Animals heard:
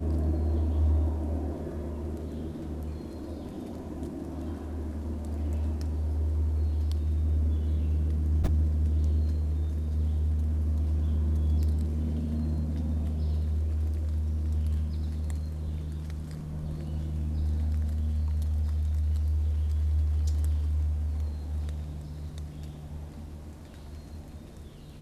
Red-eyed Vireo